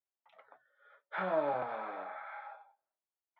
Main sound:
sigh